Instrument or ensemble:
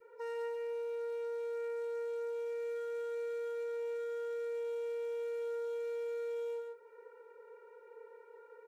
flute